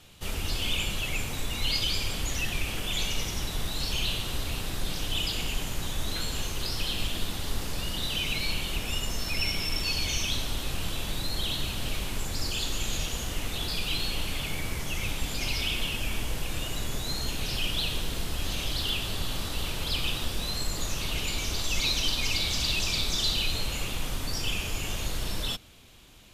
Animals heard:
American Robin, Black-capped Chickadee, Black-throated Green Warbler, Eastern Wood pewee, Ovenbird, Red-eyed Vireo